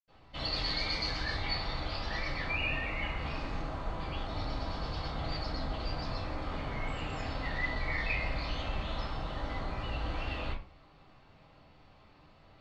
in the park1
Background noises from a municipal park, bird noises and distant car noises. This was recorded on MD with two Sennheiser ME 102 mic capsules worn as binaural microphones.